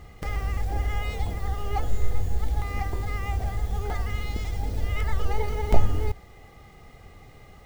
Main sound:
mosquito